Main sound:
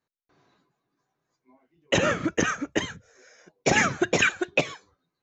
cough